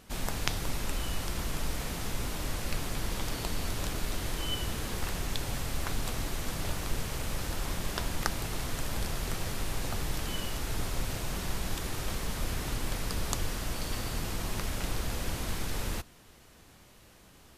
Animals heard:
Black-throated Green Warbler, Hermit Thrush